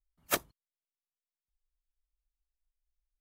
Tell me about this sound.
grass footstep soft 3
Footstep on grass recorded with Zoom Recorder